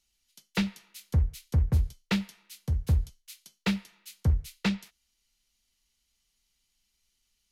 Tight snare Beat 155bpm
shakers, electronic, drum, bpm, 155, tight, hi-hat, snare, rhythm, hip-hop, beat, breakbeat, drums, hard, loop, kick, slow, drumloop